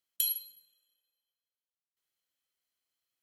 Iron Nail dropped on Metal Stage weights... Earthworks Mic... Eq/Comp/Reverb